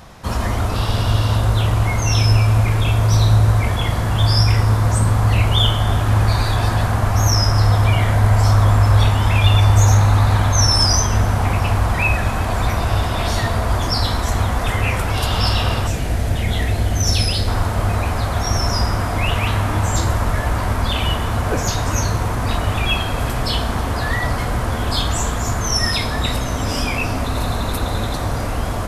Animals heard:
Gray Catbird, Red-winged Blackbird